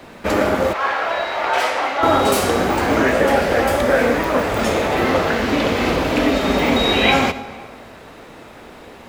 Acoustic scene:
subway station